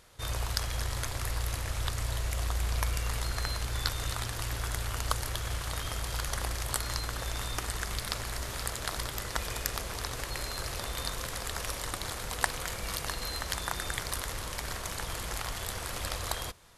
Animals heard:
Black-capped Chickadee